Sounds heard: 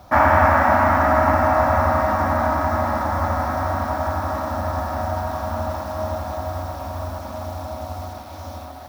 gong, percussion, musical instrument, music